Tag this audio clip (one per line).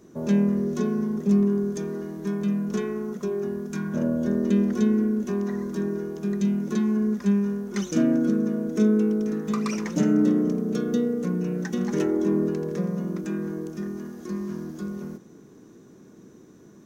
Indie-folk
loop
percussion
rock